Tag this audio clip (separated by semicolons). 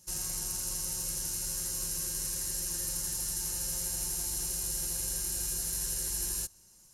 Noise; AmbientPsychedelic